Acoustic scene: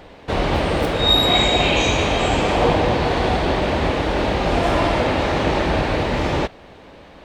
subway station